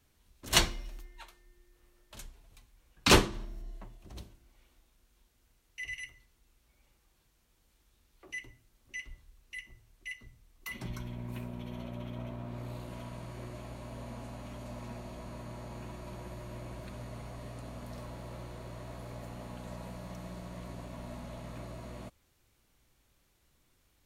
Sound of microwave popcorn cycle, including microwave opening and closing